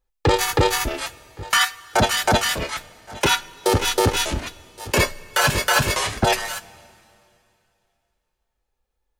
Non-Stop